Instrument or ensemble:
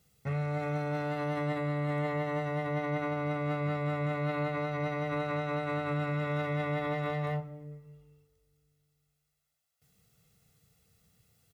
cello